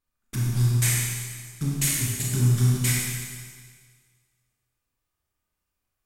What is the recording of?
Beatbox 01 Loop 017a DaBoom@120bpm
Beatboxing recorded with a cheap webmic in Ableton Live and edited with Audacity.
The webmic was so noisy and was picking up he sounds from the laptop fan that I decided to use a noise gate.
This is a cheesy beat at 120bpm with a big boom kick.
This variation is intended as a fill / transition. It has a stutter on the kick.
120-bpm, bass, bassdrum, beatbox, boom, boomy, Dare-19, glitch, kick, loop, noise-gate, repeat, rhythm, stutter